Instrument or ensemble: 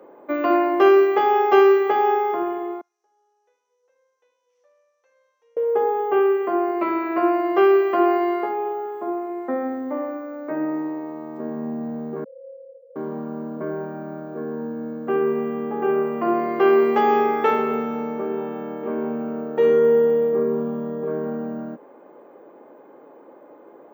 solo piano